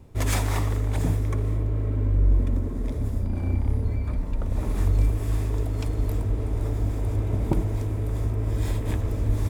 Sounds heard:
engine starting, motor vehicle (road), vehicle, engine